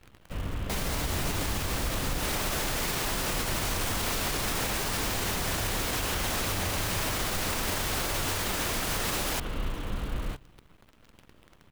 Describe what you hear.
AbuDhabi 12 muezzin
I recorded this muezzin during my stay in Abu Dhabi. It was the mosque close to the hotel I stayed in. It is the noon-time-prayer. Abu Dhabi has a lot of hihgrisers. this adds nice natural echos to the sound.